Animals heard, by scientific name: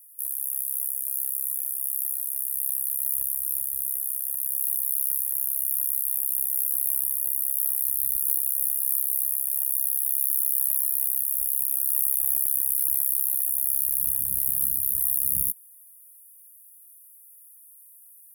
Gampsocleis glabra